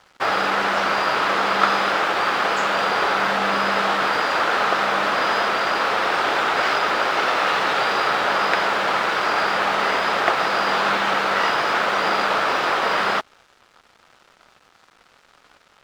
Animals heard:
Rufous-capped Warbler